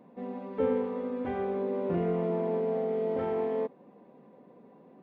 Hope ( Music sad melody )
sad, sadness, hope, melancholy, piano, melody, tragic